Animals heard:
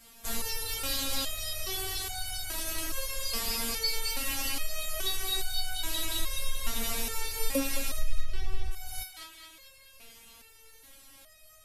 Hawaii Amakihi